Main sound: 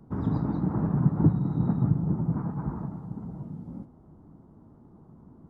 thunder